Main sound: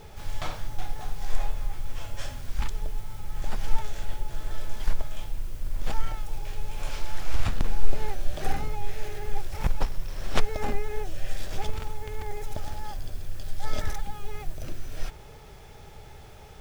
mosquito